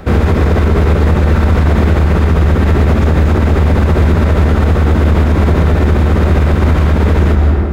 Gueterzug Bremen
a stopped freight train in Bremen, germany, the engine running idle. while the train waits for a green signal, two passenger trains pass. after that the freight train starts. It´s summer (june) and you here birds whistling along.